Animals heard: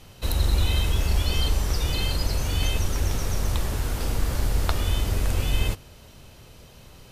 Black-throated Green Warbler, Red-breasted Nuthatch, Winter Wren